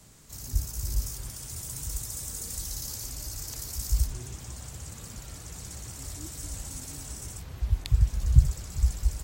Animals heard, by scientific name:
Chorthippus biguttulus